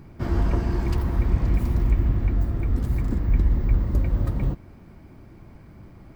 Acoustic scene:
car